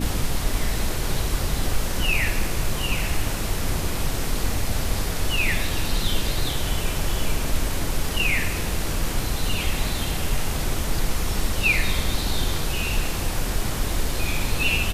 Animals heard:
Veery